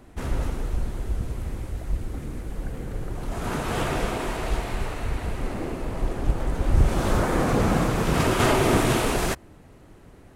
Hacsa beach Coloane macau